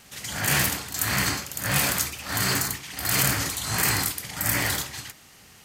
Sound of a bike
bicicleta, bike, cycle, ride